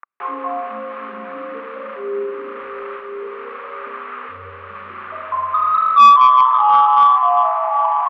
Beeping effect (Remix of 16593)
This is a remix of Sound# 16593. Added secondary flanger affect, with reverb, and echo. Created with Gold-wave